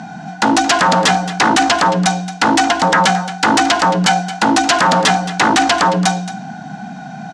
Song4 PERCS Fa 4:4 120bpms
blues, rythm, Fa, Percussion, beat, bpm, Chord, loop, HearHear, 120